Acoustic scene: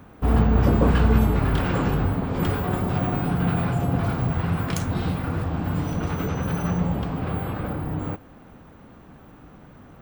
bus